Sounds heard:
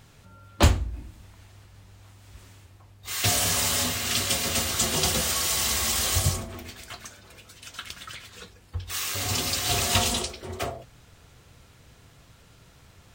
microwave, running water